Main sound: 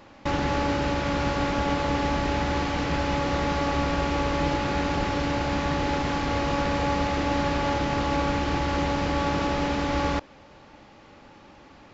fan